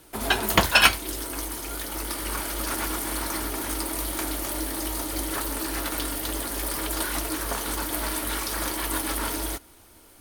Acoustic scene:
kitchen